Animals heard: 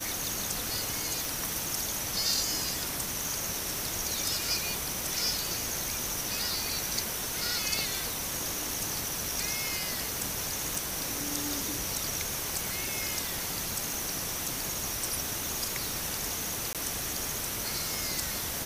Hadada Ibis